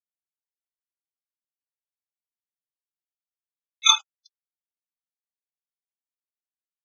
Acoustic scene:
kitchen